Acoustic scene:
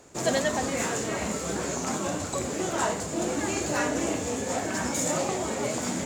crowded indoor